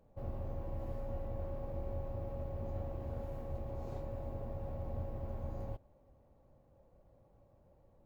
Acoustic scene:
bus